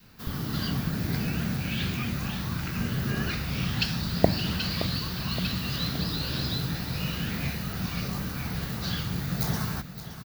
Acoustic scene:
park